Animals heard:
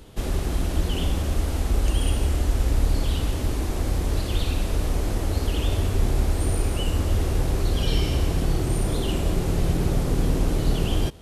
Blue Jay, Red-eyed Vireo, unidentified bird